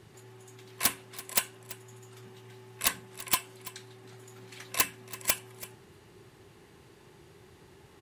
Light Switch Chain
This the sound of a lamp with a chain switch being turned on and off.